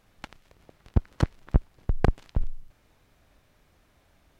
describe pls
Clicks and pops recorded from a single LP record. I carved into the surface of the record with my keys, and then recorded the sound of the needle hitting the scratches. The resulting rhythms make nice loops (most but not all are in 4/4).
noise, loop, glitch, record, analog